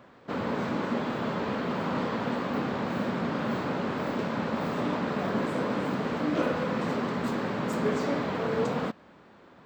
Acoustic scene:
subway station